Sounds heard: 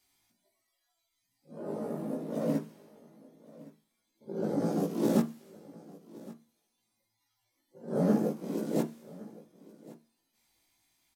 zipper (clothing), domestic sounds and home sounds